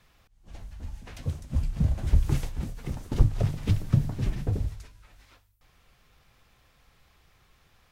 Running down carpeted stairs
Recorded on a Rhode NT2-A, placed at middle of stairs. Running down
carpet, house, run, stairs